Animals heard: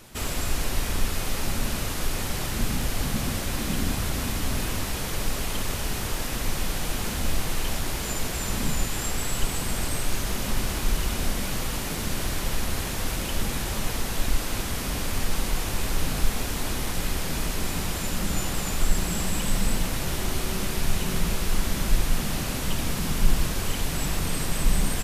Golden-crowned Kinglet, Red-breasted Nuthatch, Western Tanager